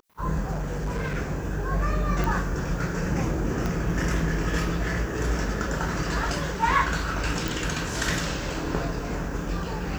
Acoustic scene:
residential area